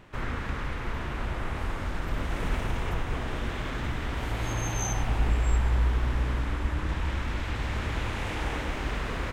City highway crossroad v01
atmosphere at a busy city intersection
crossroads, traffic, transport